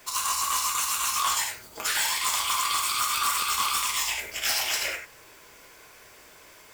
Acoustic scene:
restroom